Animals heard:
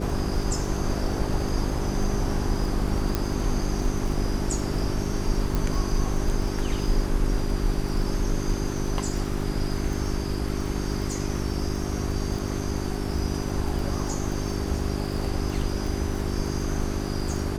Rufous-capped Warbler